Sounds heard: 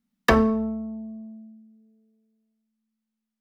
bowed string instrument, musical instrument, music